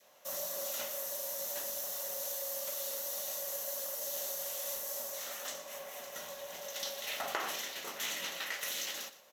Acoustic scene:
restroom